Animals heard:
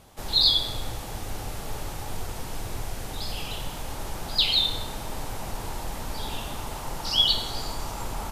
Blackburnian Warbler, Blue-headed Vireo, Red-eyed Vireo